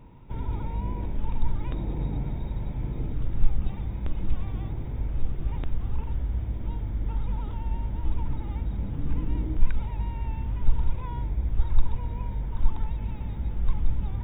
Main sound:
mosquito